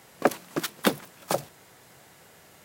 Walking on wood 3
A very short series of quick footsteps on loose wooden planks, recorded at close range.
feet, footsteps, plank, quick, scuff, Walk, Walking, wood